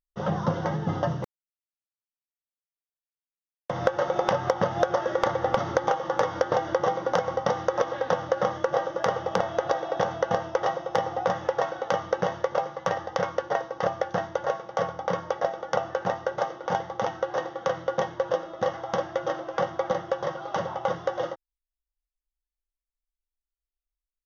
Drummers by huge mound of glowing embers as dancer selects a spot and falls headfirst onto the coals